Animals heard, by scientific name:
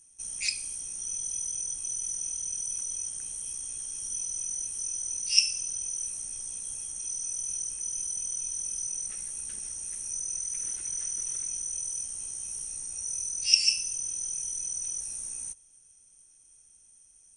Dendropsophus minutus